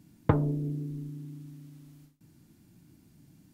Tape Hand Drum 5
Lo-fi tape samples at your disposal.